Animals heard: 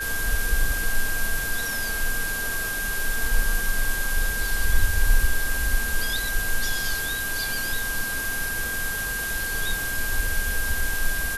Hawaii Amakihi